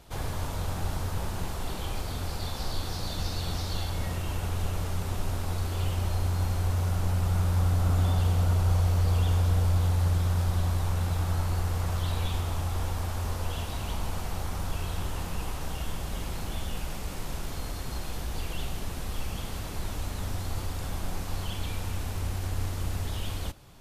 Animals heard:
Black-throated Blue Warbler, Black-throated Green Warbler, Ovenbird, Red-eyed Vireo, Scarlet Tanager